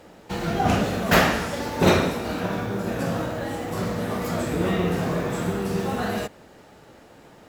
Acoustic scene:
cafe